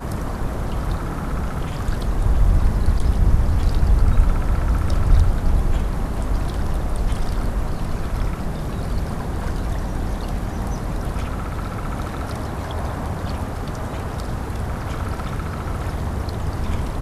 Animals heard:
Downy Woodpecker